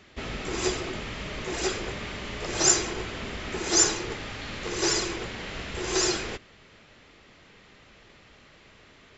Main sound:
slide rail